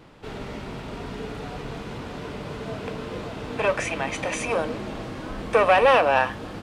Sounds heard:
subway and metro and underground, rail transport, vehicle